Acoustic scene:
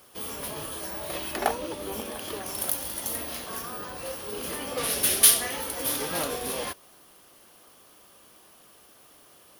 crowded indoor